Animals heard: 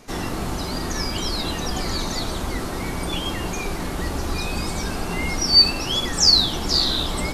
Rufous-collared Sparrow, Yellow-backed Oriole